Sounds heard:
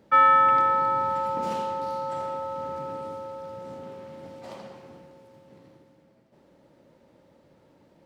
percussion, musical instrument, music